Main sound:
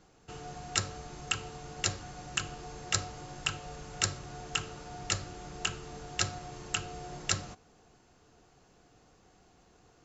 valve